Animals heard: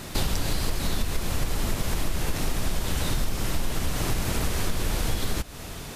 Common Yellowthroat, Ovenbird